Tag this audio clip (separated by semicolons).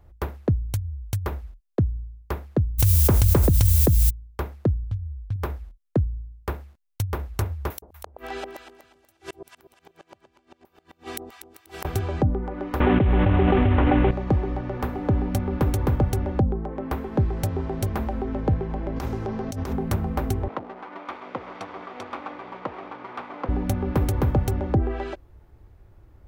instrumental; loop